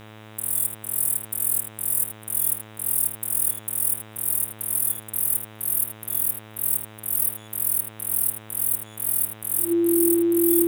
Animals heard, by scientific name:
Eugaster guyoni